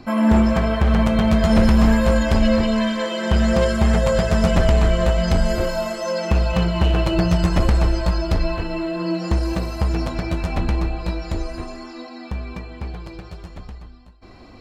Content warning
Cinematic ambient recording. All footage made on cubase 10.5 DAW. For the recording I used samples and loops with 10.5 cubase, I used HALion Sonic SE. Regards, Bart.
ambience, ambient, anxious, atmo, atmos, atmosphere, background, background-sound, cinematic, dramatic, sinister, suspense